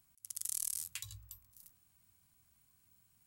Change-Drink-Machine-Beads-Pulled by-JGrimm
Zip twisting mechanism sound, then a drop glug sound. Also sound like a bottle glug.
USE EXAMPLES: You can use this in a number of ways if you edit it.
1. Parking meter.
2. Edit/cut the sound so that it sounds like you are using a drink vending machine.
3. Use the end glug sound as bottle being put down. Or copy and past the glug multiple times in a row to simulate someone heavily drinking from a bottle.
4. Glug sound can be used as something dropping in water.
-[ RECORDING INFO ]-
I created this accidentally while making bead strand zip sounds and hitting the microphone.
STUDIO MIC: AT4033
RECORDED IN: Adobe Audition 3
MASTERED: Using EQ, Compressed, Noise Gated, and Normalized to -.1
*NO CREDIT IS EVER NEEDED TO USE MY SAMPLES!
change, coke, drink, machine, meter, parking, vending